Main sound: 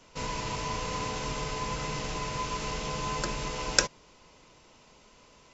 valve